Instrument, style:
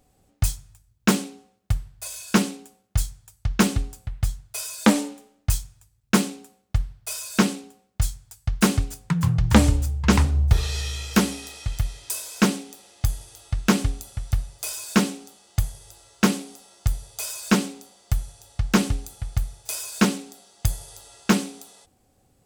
drum kit, funk